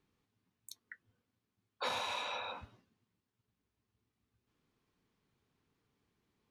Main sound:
sigh